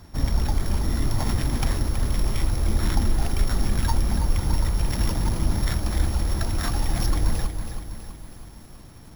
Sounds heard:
stream, bird, wild animals, animal, water